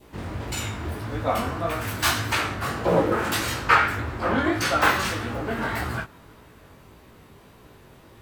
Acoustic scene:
restaurant